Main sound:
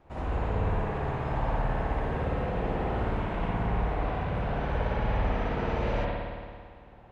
airplane